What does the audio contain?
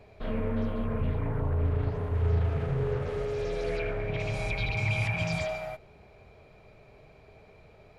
Going crazy with my midi controller.